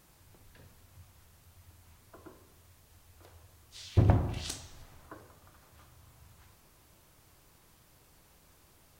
door slaming open
close, door, doors, open